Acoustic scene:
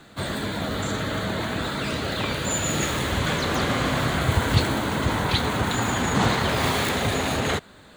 residential area